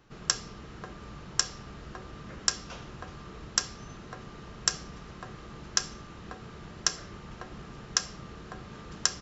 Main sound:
valve